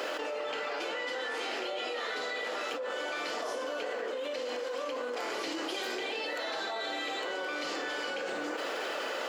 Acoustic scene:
cafe